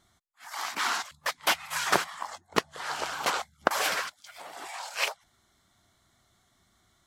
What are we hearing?
189230 starvolt shuffling-3-front (EDITED LOUD VERSION)
shuffling, foot-scrapes, concrete-scrapes, shoe-scuffs